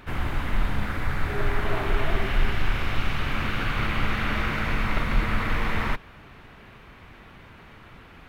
road and cars2
some cars pass the way at the nigth
recording Turkey/Ankara/Umitkoy 2008
road, cars